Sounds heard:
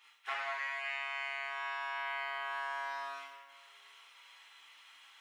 wind instrument and woodwind instrument, musical instrument, music